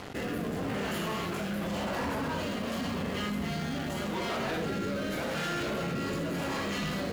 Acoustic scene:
cafe